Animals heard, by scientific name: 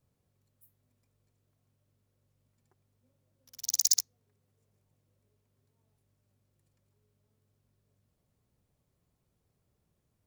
Albarracinia zapaterii